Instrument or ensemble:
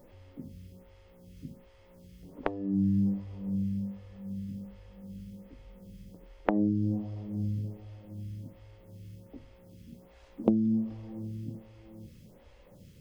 electric guitar